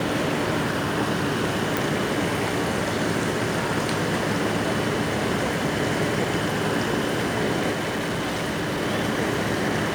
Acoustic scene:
park